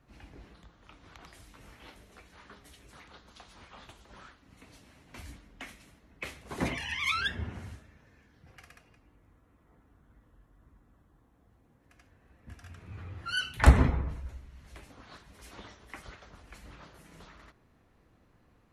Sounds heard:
door open close, footsteps